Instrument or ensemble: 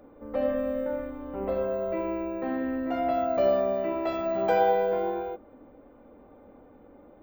solo piano